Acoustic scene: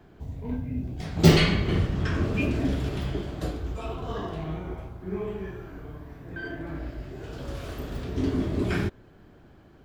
elevator